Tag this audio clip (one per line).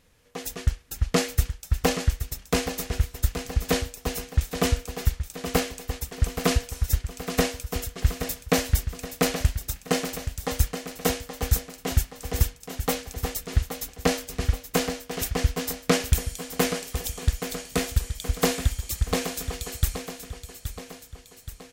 ace
bournemouth
download
drum
free
funk
jazz
london
manikin
producer
robot
samples
shark
space
time